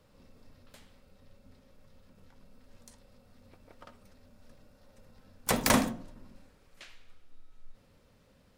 Punch Press, 10 Ton, Clip1
Kenco 10 ton punch press, forming and crimping a 3/4" diameter x 1.5" long steel cylindrical part on to a rubber hose. Recorded in mono with an Edirol R44 recorder and a Shure SM81 microphone.
factory, machine, metal, press, punch